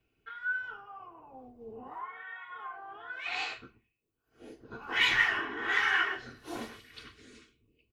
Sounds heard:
hiss, cat, domestic animals and pets, animal